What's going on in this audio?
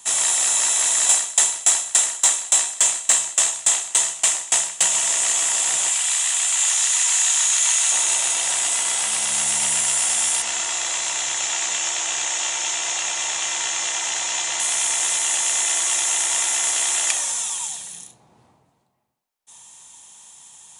Oster76 barber clippers.